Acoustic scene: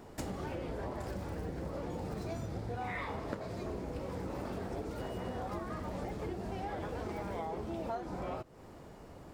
crowded indoor